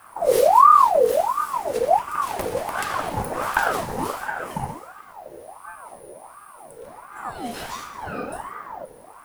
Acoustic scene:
elevator